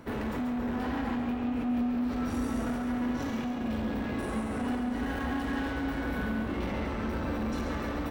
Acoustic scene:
subway station